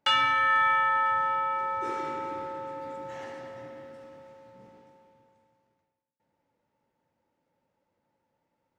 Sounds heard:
church bell, percussion, musical instrument, music, bell